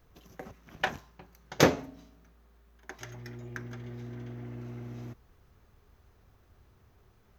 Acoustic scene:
kitchen